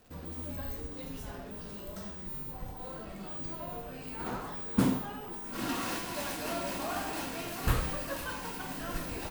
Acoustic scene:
cafe